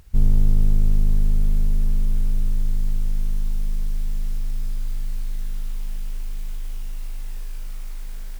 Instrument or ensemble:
fm piano